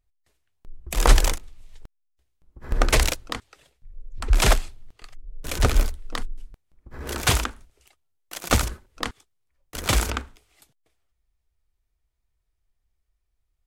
Monster footsteps on wood
A set of Monster footsteps i made for a podcast, when the monster steps down he breaks the wood underneath him. It sounds even better if you over lay this with monsters breathing
If you make anything with this please share :)
wooden, rip, monster, stomping, cracking, wood